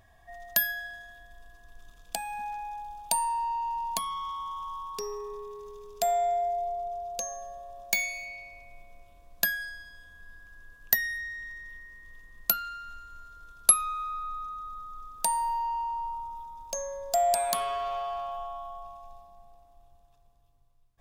Just before I could make a proper recording this music box broke down. Now it plays in slow motion, resulting in a cinematic effect.